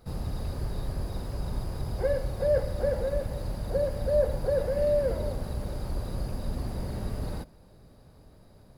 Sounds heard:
bird, wild animals, animal